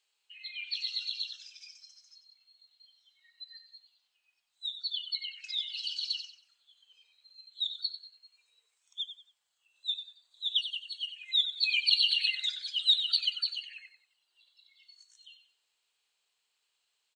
Bird sounds, mostly 'apapane, recorded on the edge of Kilauea Caldera on the island of Hawai'i.
Created on an iPhone 4S using TinyVox Pro. Samples trimmed and normalized, but otherwise unprocessed, using Audacity on a MacBook Pro. Recorded on Halema'uma'u Trail inside of Hawai'i Volcanoes National Park on 30 Nov 2013 at about 2:00 pm.
apapane, birdsong, field-recording, hawaii